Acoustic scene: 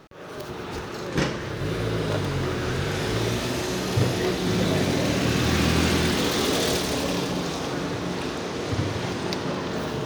residential area